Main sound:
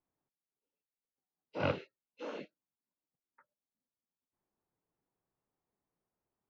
sniff